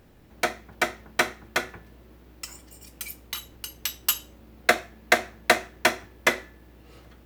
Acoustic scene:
kitchen